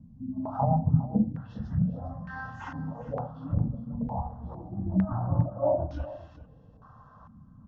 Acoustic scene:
crowded indoor